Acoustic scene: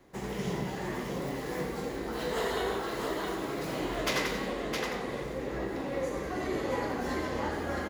cafe